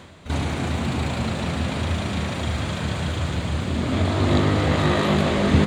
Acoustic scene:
street